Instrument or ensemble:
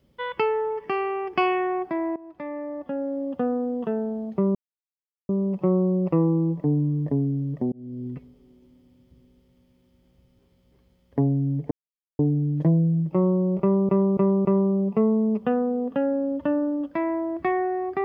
electric guitar